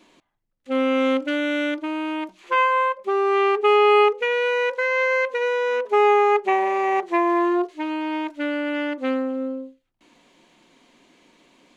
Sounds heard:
wind instrument and woodwind instrument, musical instrument, music